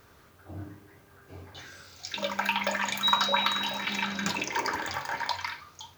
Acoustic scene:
restroom